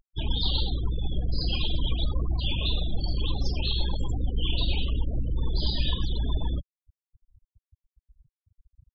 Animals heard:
Black-throated Green Warbler, Blue Jay, Red-eyed Vireo, Unknown